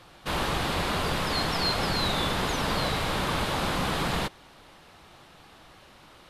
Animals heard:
Cabanis's Ground-Sparrow